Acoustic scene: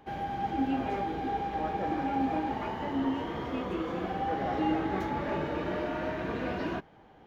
subway